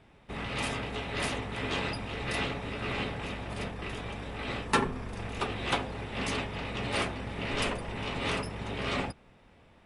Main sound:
truck